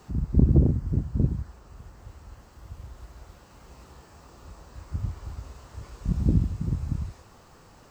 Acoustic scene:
residential area